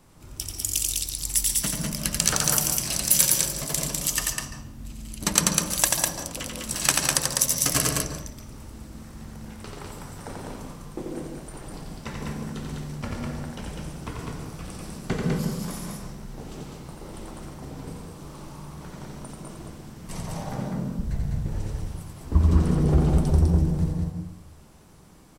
This sounds are when I arrive at home
House, staircase